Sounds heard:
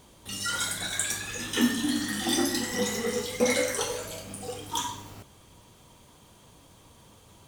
fill (with liquid), liquid